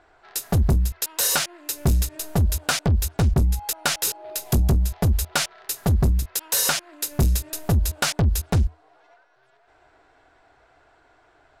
hip hop dub.
This drum loop has a dubby vibe to it
drums, funky, groovy, hop, percs, dance, loop, beat, hip, beats, percussion-loop, drum-loop